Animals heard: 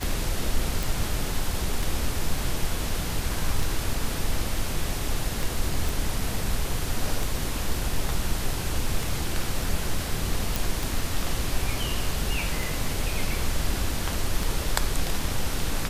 American Robin